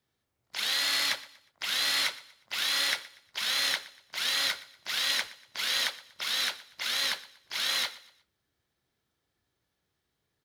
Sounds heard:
tools